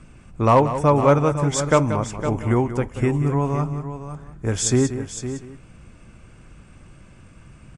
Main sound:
singing